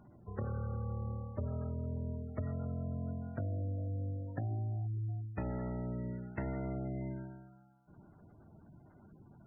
C1 Major Scale Piano
C 1 Major Scale on Piano @ 60 BPM
major, piano, 60-bpm, scale, c